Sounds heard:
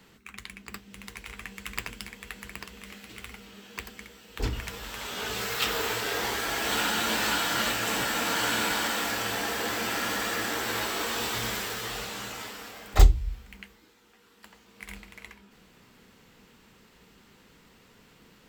door open close, keyboard typing, vacuum cleaner